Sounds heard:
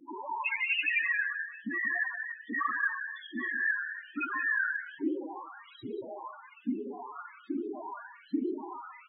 crow, bird, wild animals, animal